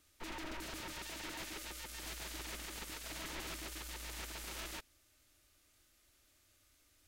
Some Djembe samples distorted